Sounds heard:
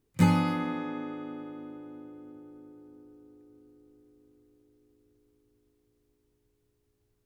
acoustic guitar, strum, guitar, plucked string instrument, musical instrument, music